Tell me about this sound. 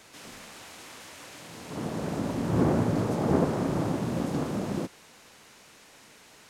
A few moments of a thunderstorm at night. AT835ST microphone into Oade FR-2LE.
lightning, storm, thunderstrom, thunder, rain, field-recording